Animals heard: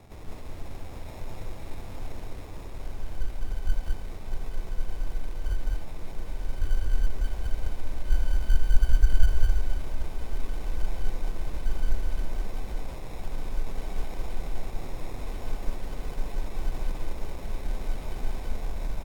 Ovenbird